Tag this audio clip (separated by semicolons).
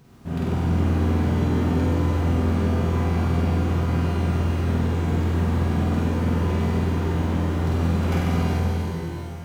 Int; Porter; Prop; plane